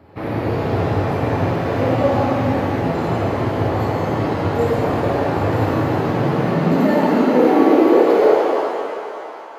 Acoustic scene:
crowded indoor